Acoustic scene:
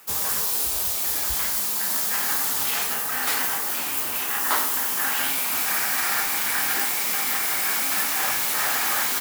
restroom